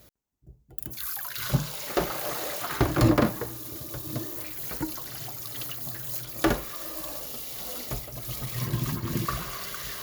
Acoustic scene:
kitchen